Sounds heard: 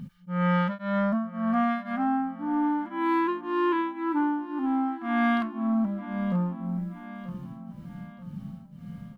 wind instrument and woodwind instrument, musical instrument, music